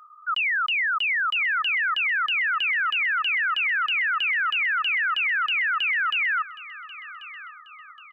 Clear sound of the acoustic signal from most crossing pedestrians in Madrid (Spain). Recreated on Audacity.